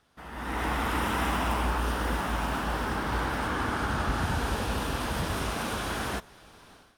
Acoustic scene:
street